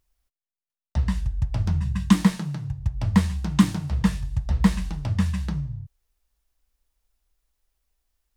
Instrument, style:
drum kit, pop